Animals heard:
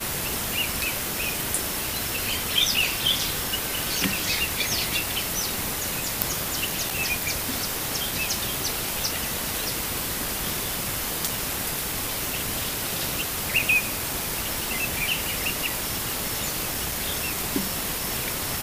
Common Bulbul